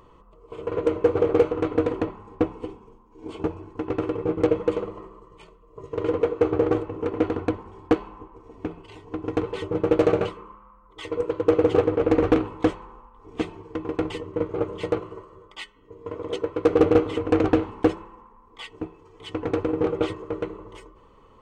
contact mic on satellite dish03
Contact mic on a satellite dish, rubbing a piece of scrap metal against it.
clack, clacking, contact-mic, metal, metallic, piezo, scrape, scraping